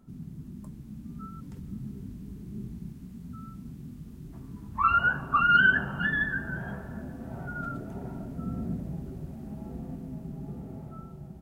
little house of pain
My reconstruction of the sound coming out from the island of Doctor Moreau (a tribute to H.G.
with several pitch and pan changes.
animal-experimentation, animal-welfare, Campus-Gutenberg, vivisection, animal-rights, grotesque, pain, death, scream, Dr-Moreau, suffering, horror, cruelty, Medical-science